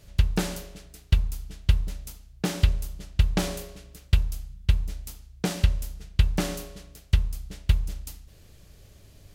Song4 DRUMS Fa 4:4 80bpms
80, beat, blues, bpm, Chord, Drums, Fa, HearHear, loop, rythm